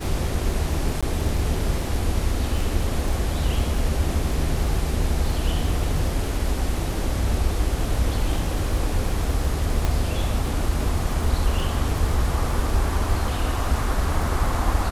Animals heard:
Red-eyed Vireo